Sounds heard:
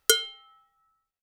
dishes and pots and pans, domestic sounds and home sounds